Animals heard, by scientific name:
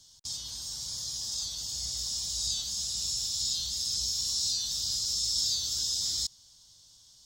Neotibicen pruinosus